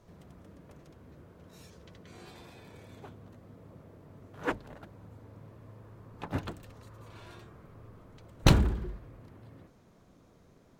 Clip featuring a Mercedes-Benz 190E-16V trunk being opened and closed. Recorded with a Rode NTG2 1 foot away from the tail light, straight back.